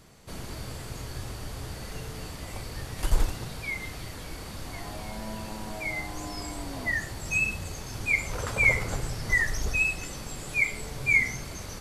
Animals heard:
Chestnut-capped Brushfinch, Yellow-backed Oriole